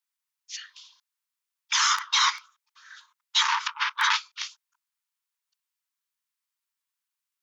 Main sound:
laughter